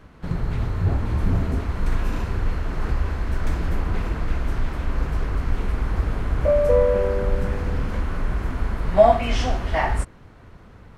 Tram Berlin
Interior of an almost empty tram in Berlin with stops, door noises
Sony PCM D100